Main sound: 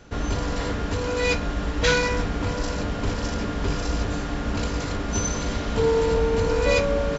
slide rail